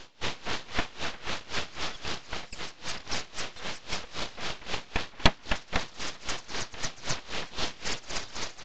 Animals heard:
Scarlet-chested Sunbird